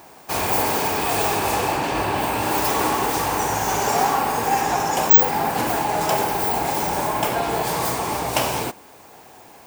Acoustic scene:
subway station